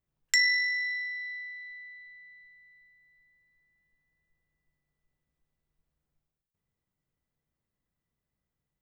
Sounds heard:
bell